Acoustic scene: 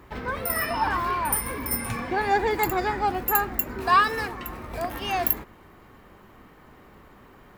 park